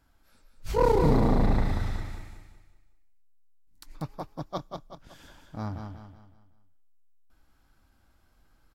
AS076583 Relief
voice of user AS076583
consolation, vocal, human, cheer, man, voice